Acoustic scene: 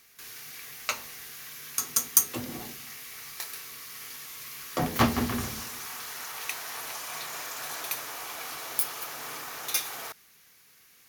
kitchen